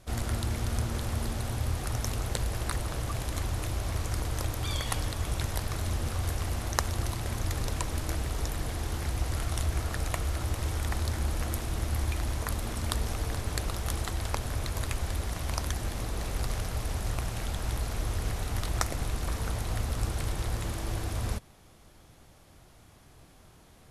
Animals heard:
American Crow, Yellow-bellied Sapsucker